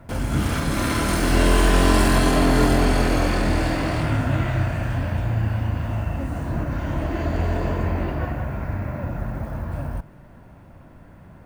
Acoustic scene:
residential area